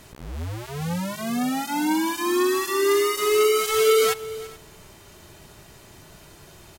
Wave Ramping Up
A simple sound effect used for conveying an increase in power in a video game.